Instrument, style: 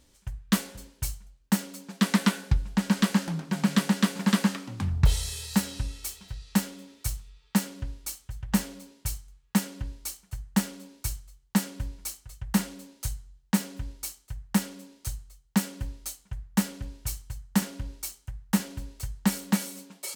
drum kit, rock